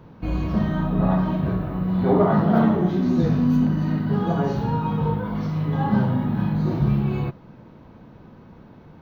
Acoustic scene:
cafe